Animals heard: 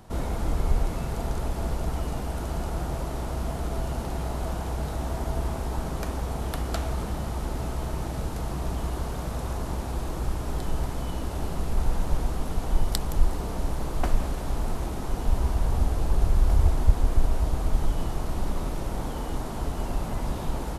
Red-winged Blackbird